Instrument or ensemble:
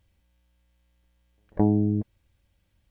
electric guitar